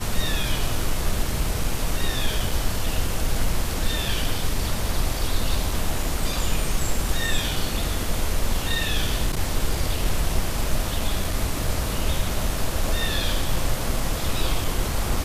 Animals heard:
Blackburnian Warbler, Blue Jay, Ovenbird, Red-eyed Vireo, Yellow-bellied Sapsucker